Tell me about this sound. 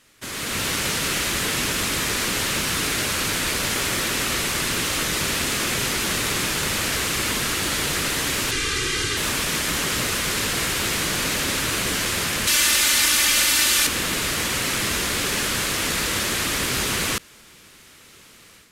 White Noise recorded in the 1970's Poland coming from speakers of a black and white television after broadcast ended at midnight.
Television, White, 1970, TV, Static